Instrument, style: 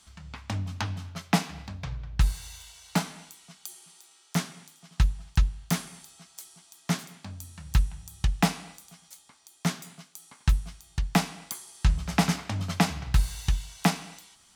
drum kit, rock